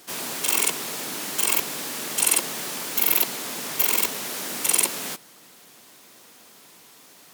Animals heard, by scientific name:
Pachytrachis gracilis